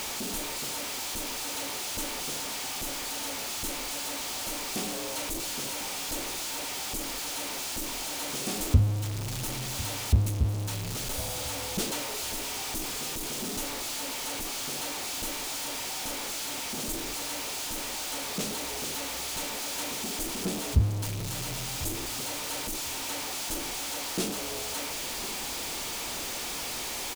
A long Jazz brush-loop at 145 bpm
brush, loops, drum, acoustic, jazz